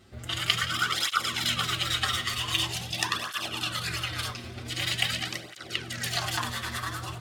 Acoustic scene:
restroom